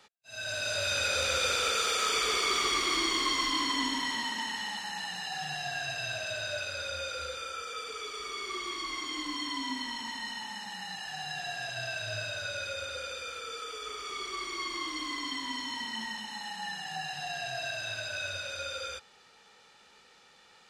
Infinite white noise down glide.